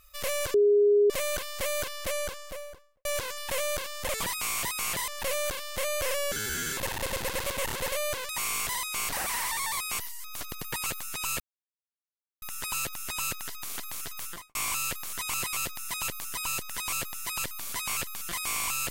check your volume! Some of the sounds in this pack are loud and uncomfortable.
A collection of weird and sometimes frightening glitchy sounds and drones.
My computer had a complete meltdown. All I did was ask it the meaning of life.
Created in audacity by importing a a bmp into audacity as raw data.